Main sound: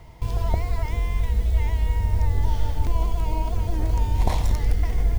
mosquito